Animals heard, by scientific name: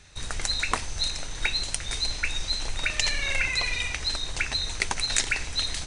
Leptodactylus podicipinus, Physalaemus albonotatus